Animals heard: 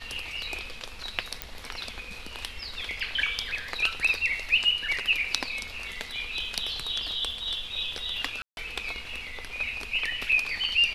Omao, Red-billed Leiothrix